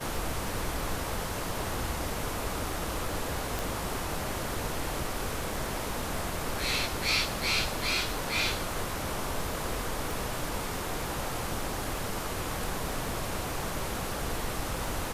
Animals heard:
Steller's Jay